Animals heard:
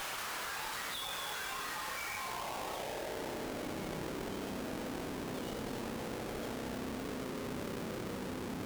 American Robin, Blue-headed Vireo